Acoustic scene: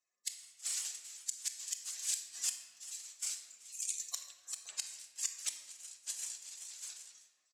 kitchen